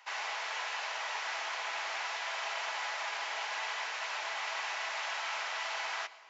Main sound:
fan